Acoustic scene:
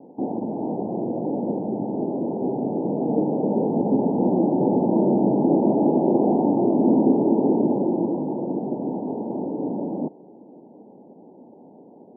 street